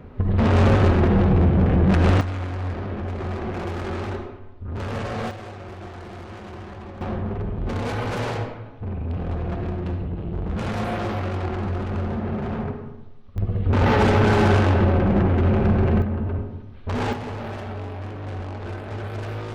Daeodon Noises
Daeodon Noises
Roars, Noises, Daeodon